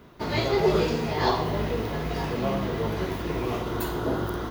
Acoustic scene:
cafe